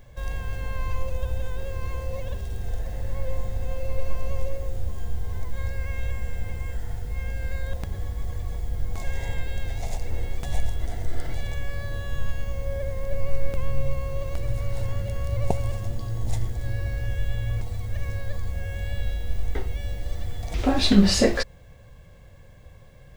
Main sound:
mosquito